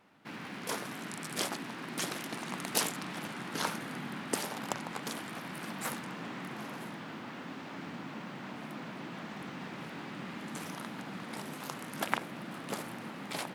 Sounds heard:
waves and surf, ocean, water